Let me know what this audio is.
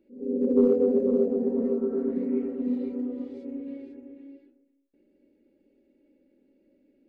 A ghost chant. Made with Audacity